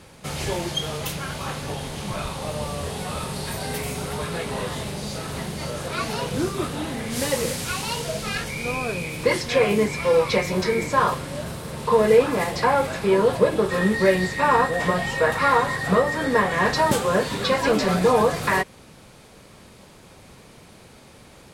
Train Interior Atmosphere
Recorded With Zoom H4N part of a journey by train between Clapham Junction and Earlsfield in London. Atmospheric interior sound including train doors opening and closing and the sound of other trains passing nearby.